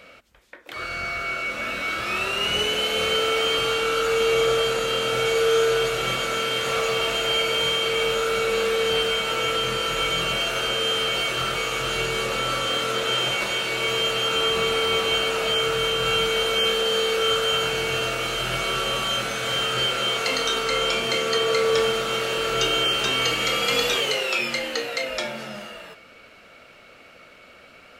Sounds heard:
phone ringing, vacuum cleaner